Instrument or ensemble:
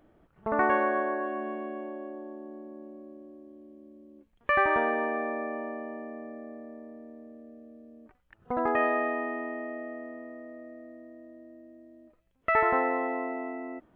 electric guitar